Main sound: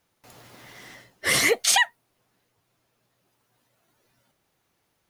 sneeze